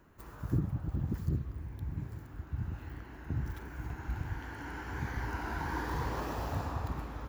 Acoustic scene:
street